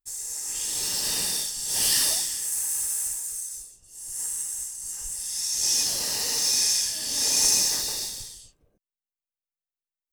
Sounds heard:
hiss